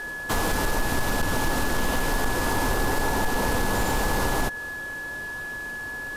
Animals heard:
Brown Creeper